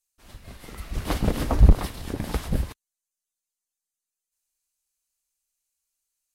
sonicpostcards-SGFR-gabin,elouan
sonicpostcards produced by the students of Saint-Guinoux